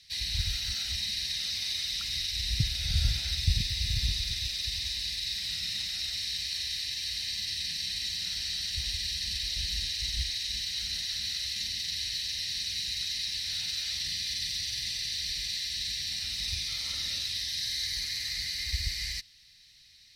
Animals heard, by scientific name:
Psaltoda harrisii